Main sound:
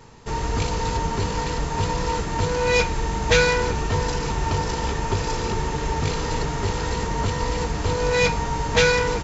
slide rail